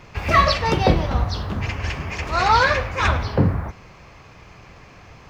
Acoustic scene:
park